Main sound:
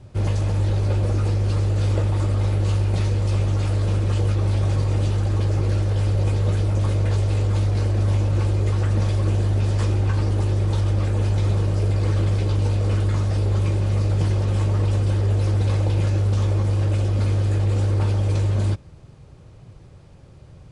washing machine